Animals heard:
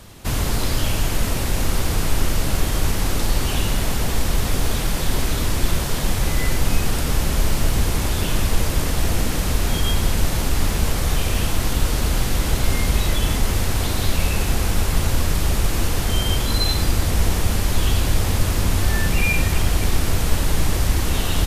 Hermit Thrush, Ovenbird, Red-eyed Vireo